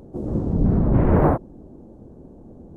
Stormy button sound. Recorded, mixed and mastered in cAve studio, Plzen, 2002
you can support me by sending me some money: